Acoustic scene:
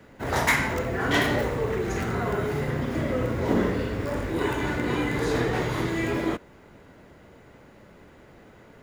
cafe